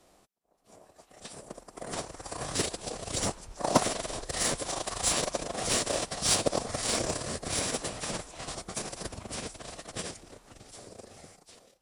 Walking on snow 3
walk, frost, foot, walking, winter, feet, ice, footsteps, snow, ground, steps, step, footstep, running, freeze